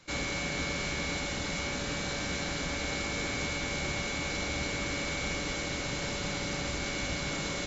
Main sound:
pump